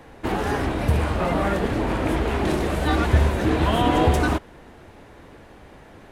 Besatón por la educación chilena, Plaza de Armas, Santiago de Chile, 6 de Julio 2011.
Buscando a Cupido entre la multitud.